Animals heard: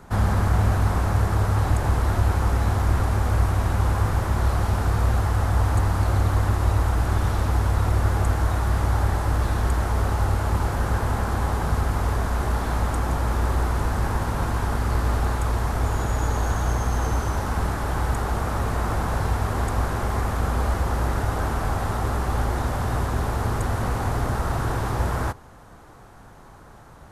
Downy Woodpecker